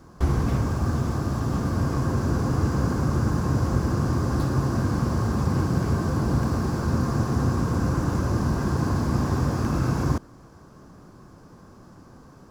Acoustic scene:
subway